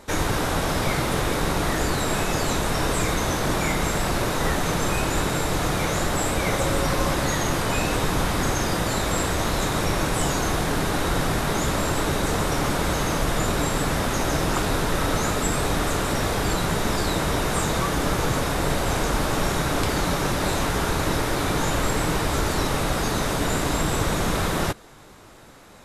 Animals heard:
Steely-vented Hummingbird, Yellow-backed Oriole